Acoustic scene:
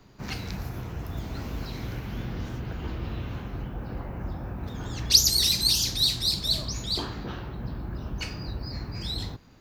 park